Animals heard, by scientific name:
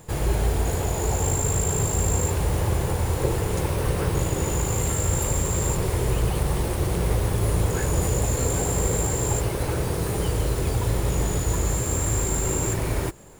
Pteronemobius heydenii